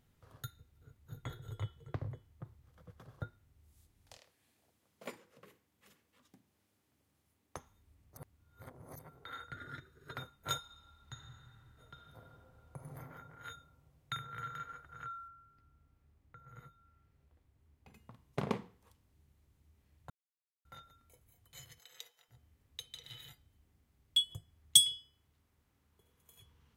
Three ceramic objects - a bowl, a bottle and a jug - clanking against each other, being handled and put down; At the end the bowl is scraped slightly and hit with a metalic object.
If what you seek is not amonst these sounds but you need ceramics, consider checking out my other sounds, i have a few more Pottery-clanking sounds there.